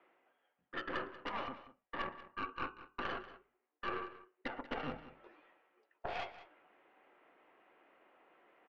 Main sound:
throat clearing